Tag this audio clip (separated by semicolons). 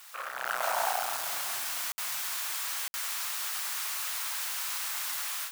creepy; horror; low; scary; sinister; sting; synth; thrill